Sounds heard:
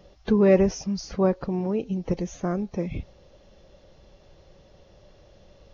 human voice